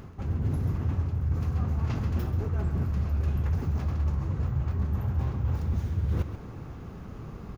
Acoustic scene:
bus